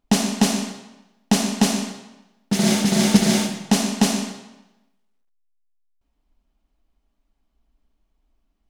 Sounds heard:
snare drum, drum, percussion, musical instrument, music